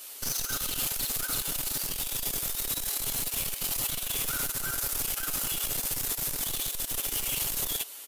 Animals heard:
American Crow, Black-throated Blue Warbler, Eastern Wood pewee, Ovenbird, Red-eyed Vireo